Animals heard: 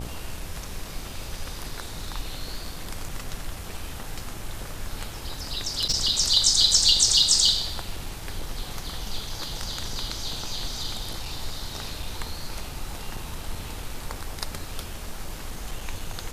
Black-and-white Warbler, Black-throated Blue Warbler, Ovenbird, Red-eyed Vireo